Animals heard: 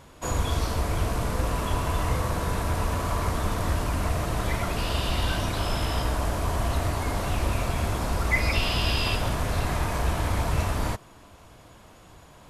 Red-winged Blackbird, Song Sparrow